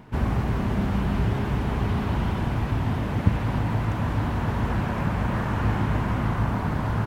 Traffic Intersection Rain 4
This is a recording of light traffic near an intersection in downtown Knoxville, TN, USA on a rainy evening.